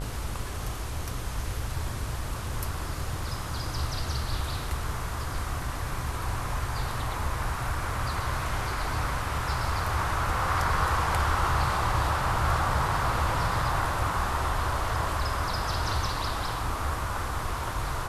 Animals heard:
American Goldfinch, Northern Waterthrush